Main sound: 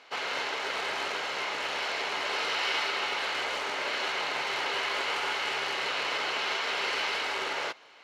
fan